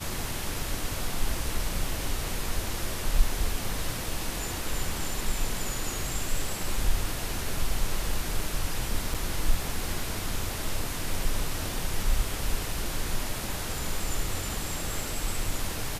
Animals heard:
Golden-crowned Kinglet